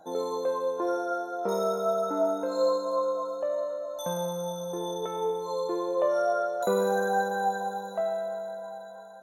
F maj soft intro
F major 16 bar loop, 92 BPM, elec piano and synth